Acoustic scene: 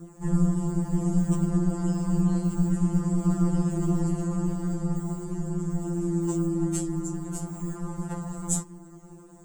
bus